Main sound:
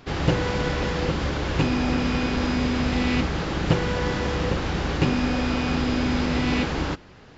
slide rail